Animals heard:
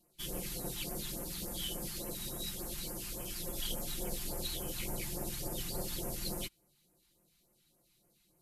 Eurasian Skylark